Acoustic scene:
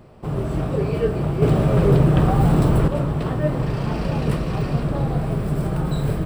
subway